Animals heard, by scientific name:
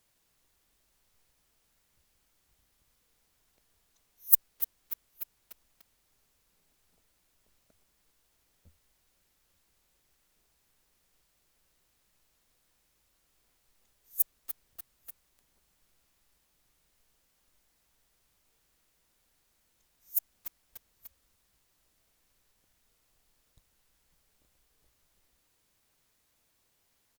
Poecilimon affinis